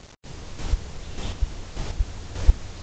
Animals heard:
Red-eyed Vireo